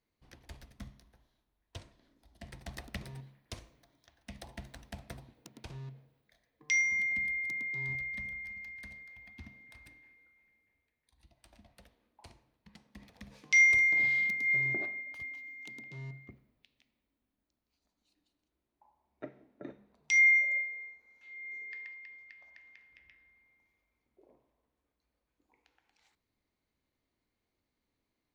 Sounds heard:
keyboard typing, phone ringing